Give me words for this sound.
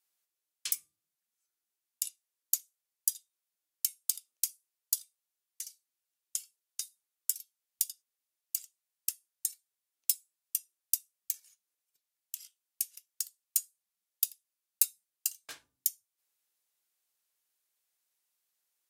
METAL SFX & FOLEY, iregulare and faster Light metal taps and rattles
Some metal based sounds that we have recorded in the Digital Mixes studio in North Thailand that we are preparing for our sound database but thought we would share them with everyone. Hope you like them and find them useful.
rattle, Ed, Alex, tap, Mixes, Sheffield, Digital, Boyesen, metal, scrape